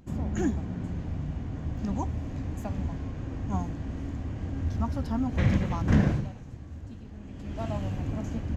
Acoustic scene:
bus